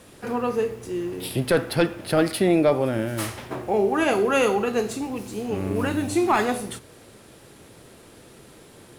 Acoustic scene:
crowded indoor